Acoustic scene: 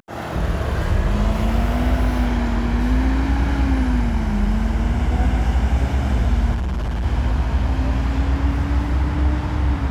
street